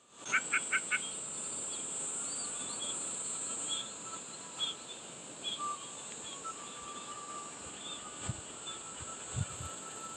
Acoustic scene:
park